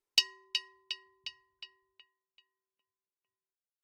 A wooden ball on a string swinging against a clay vase. Kind of a natural delay.
against, ball, clay, delay, effect, hit, natural, percussion, vase, wooden